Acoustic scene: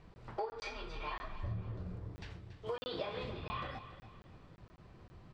elevator